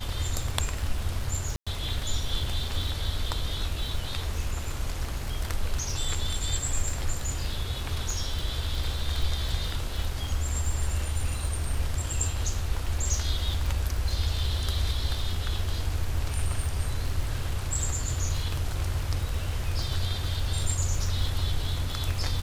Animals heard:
Black-capped Chickadee